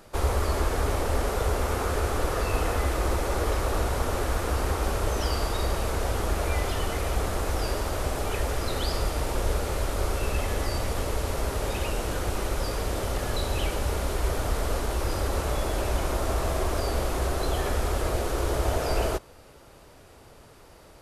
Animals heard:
Wood Thrush, unidentified bird